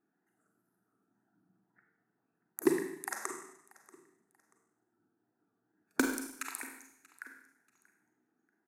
Rocks into water at Spfd Lake
A series of rocks being thrown into a pool of water